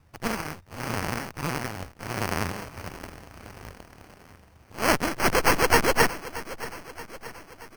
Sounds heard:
zipper (clothing), domestic sounds and home sounds